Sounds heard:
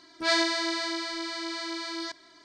accordion, musical instrument, music